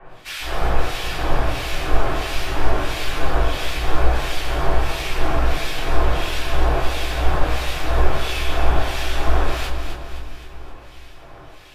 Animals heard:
Red-eyed Vireo